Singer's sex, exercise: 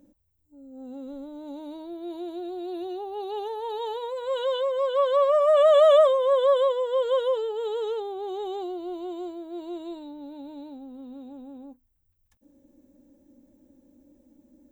female, scales